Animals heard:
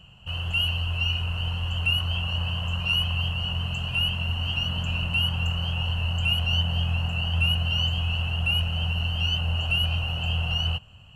Northern Cardinal